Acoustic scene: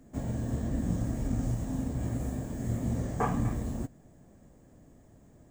elevator